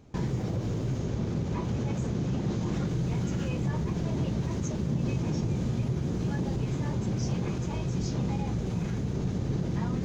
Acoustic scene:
subway